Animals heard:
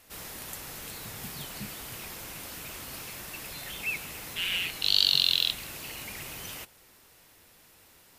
Yellow-breasted Apalis